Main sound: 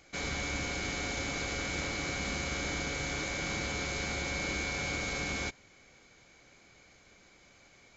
pump